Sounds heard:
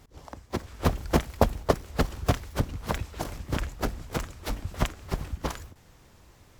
run